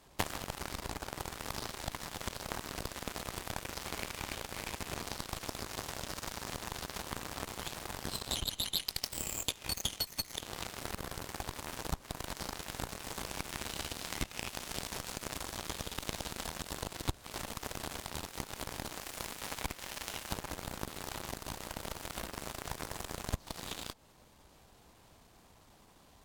Nõmme Morning June
Early morning in a Northern european suburb in June - some birds, light city ambience from distance
birds, neighborhood, residential, suburban, suburbia, suburbs